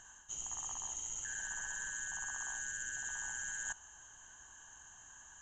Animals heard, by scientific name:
Phyllomedusa sauvagii